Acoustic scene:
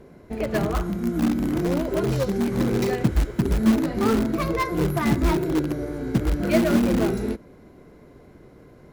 restaurant